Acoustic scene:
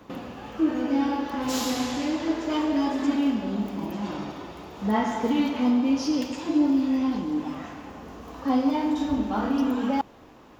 crowded indoor